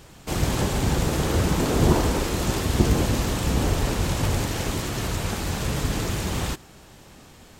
Rain, Thunder
Rain and Thunder
weather, storm, thunderstorm, Thunder